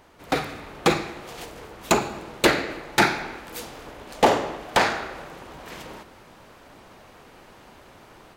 bangs in a construction (or rather destruction) site / golpetazos de machota en una obra - esto es una traducción libre y lo demás son cuentos